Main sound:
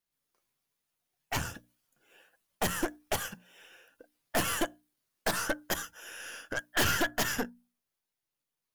cough